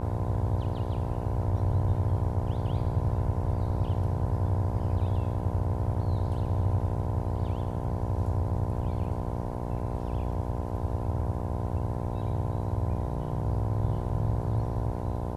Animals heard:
Red-eyed Vireo, unidentified bird